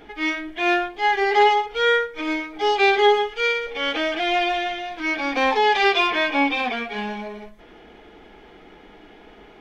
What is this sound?
DWK violin maggiore
This is a violin sound (the theme of J.S. Bach Fugue c-moll from Das Wohltemperierte Klavier) pitched from C4 (262Hz) to D5 (587Hz), processed by a set of my "hand-made" DSP algorithms in C++ (spectral analysis/resynthesis, phase vocoder).